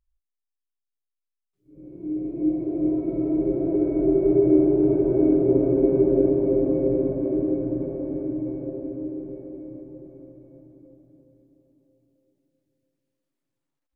Artillery Drone Cadmium
Second set of 4 drones created by convoluting an artillery gunshot with some weird impulse responses.
Ambient, Soundscape, Drone, Space